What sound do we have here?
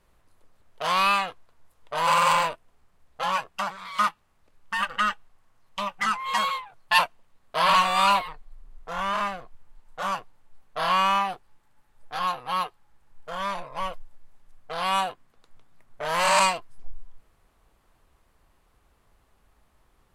Goose, Korea, Sound
Goose, Korea, Sound